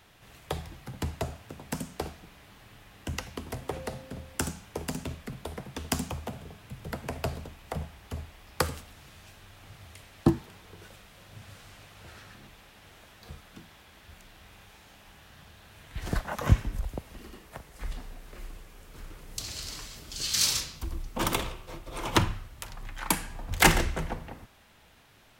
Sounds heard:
keyboard typing, window open close